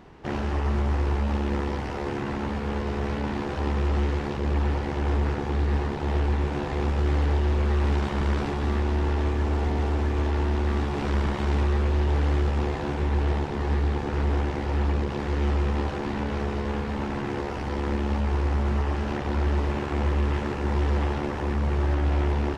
Double Prop plane
Double propeller airplane flying through the air. Can be looped.
Aircraft, Airplane, Bomber, Double, Engine, Engines, Flying, Game, Loop, Plane, Prop, SFX